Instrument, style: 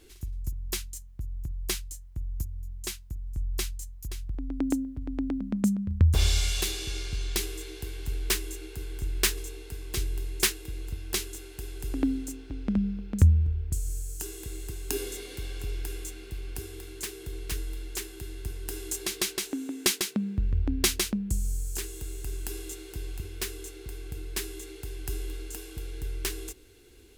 drum kit, latin